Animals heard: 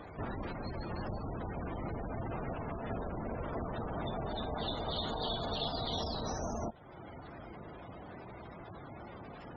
Black-throated Blue Warbler, Ovenbird, Yellow-rumped Warbler